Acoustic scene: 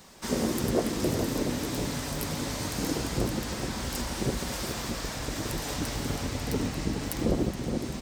street